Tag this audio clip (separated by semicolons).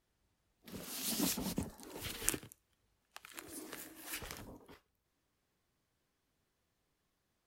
Book; book-grab; close-book; grabbing-book